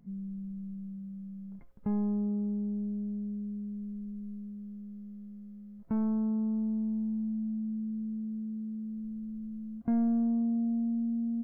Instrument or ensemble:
electric guitar